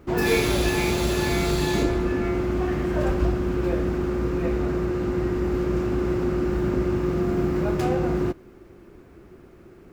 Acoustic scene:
subway